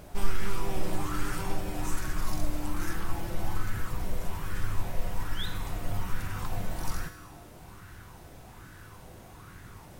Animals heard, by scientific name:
Chorthippus albomarginatus